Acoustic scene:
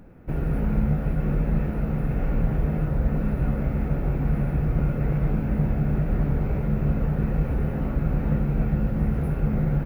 elevator